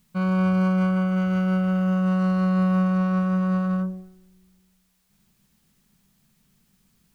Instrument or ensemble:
contrabass